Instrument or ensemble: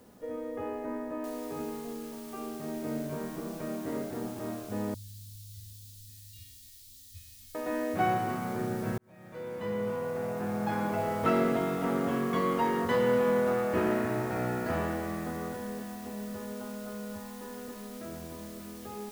solo piano